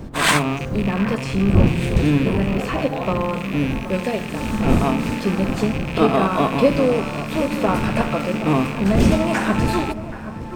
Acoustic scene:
crowded indoor